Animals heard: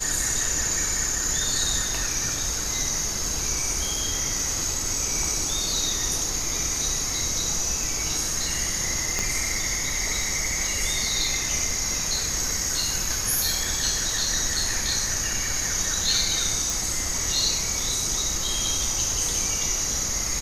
Buff-throated Woodcreeper, Cinnamon-throated Woodcreeper, Hauxwell's Thrush, Piratic Flycatcher